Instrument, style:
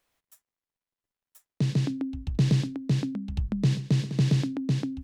drum kit, rock